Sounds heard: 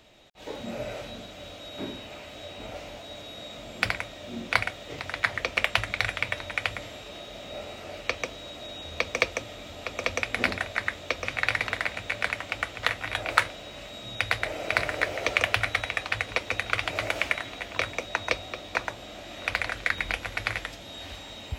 keyboard typing, vacuum cleaner